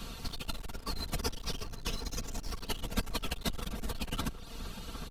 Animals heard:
Black-throated Blue Warbler, Northern Parula, Red-eyed Vireo, Unknown Mammal